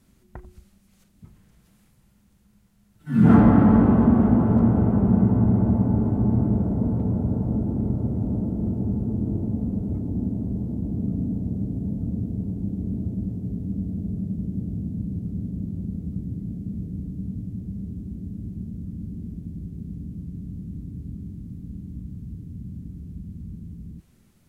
piano sfx
Pressed sustain pedal and played on piano's strings inside of it.
Might be used as a horror sound.